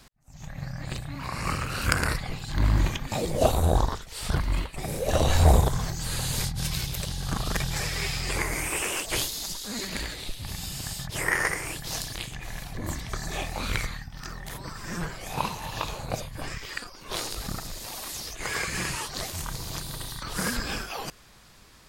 Monster Groans, Grunts, Slobbers
Several monsters/zombies grunting, moaning, salivating, and growling. Created using processed/ effected vocalizations.
grunt, moan, slobber, zombie